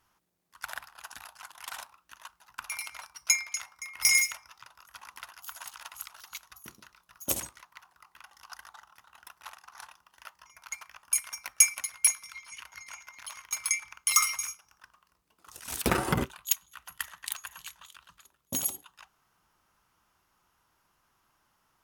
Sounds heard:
cutlery dishes, keyboard typing, keychain